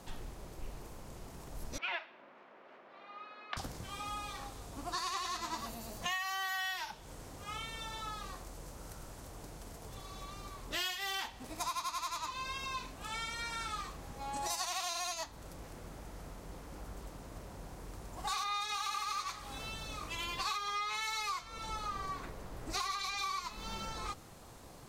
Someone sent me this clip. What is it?
You can hear some goats.